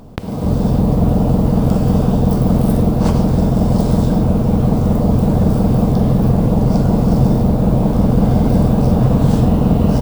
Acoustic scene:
car